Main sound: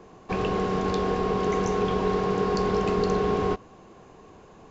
pump